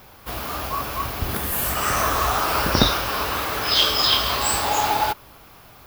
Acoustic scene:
park